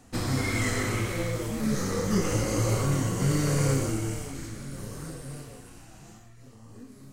zombie ambient (fallen valkiria)
An ambient of a city filled with zombies. Created for my short film Fallen Valkiria.
Ambient, creepy, Halloween, hell, Horror, living-dead, Monsters, nightmare, scary, spooky, terrifying, Terror, thrill, Zombies